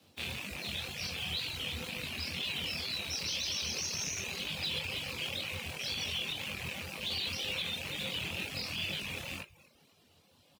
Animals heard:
Black-throated Blue Warbler, Red-eyed Vireo, Wood Thrush